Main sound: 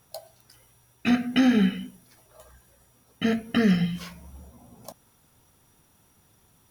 throat clearing